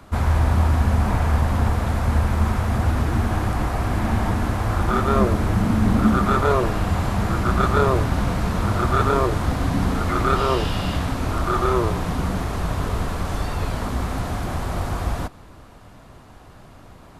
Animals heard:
Red-winged Blackbird